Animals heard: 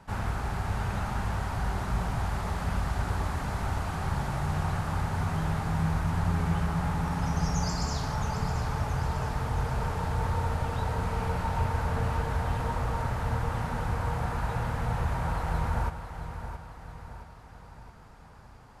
Chestnut-sided Warbler